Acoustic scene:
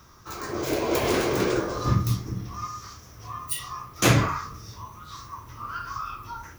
elevator